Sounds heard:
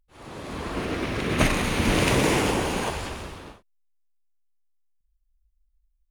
waves and surf, water, ocean